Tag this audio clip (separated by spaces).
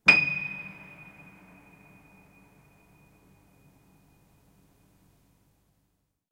string piano sustain detuned